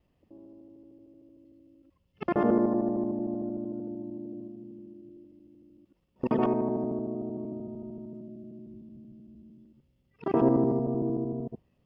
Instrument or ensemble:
electric guitar